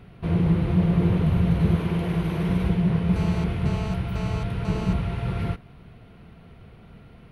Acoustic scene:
subway